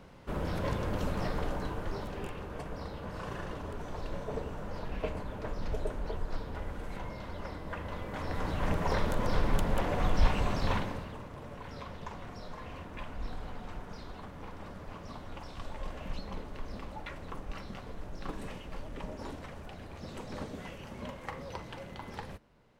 Two Carts passing in the streets of Gheorghieni, 9 AM with dogs and birds and a car. Recorded with a Zoom H4 on Saturday March 20, 2010.
2, birds, car, carts, dogs, horse, morning, romania